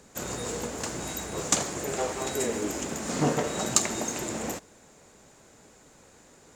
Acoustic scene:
subway station